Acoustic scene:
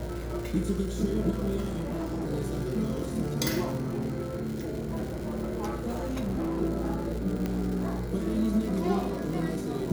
crowded indoor